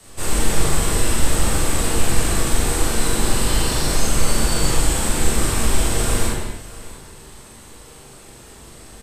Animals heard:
Black-throated Green Warbler, Hermit Thrush